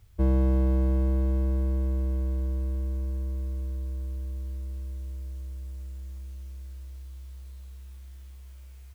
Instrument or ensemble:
fm piano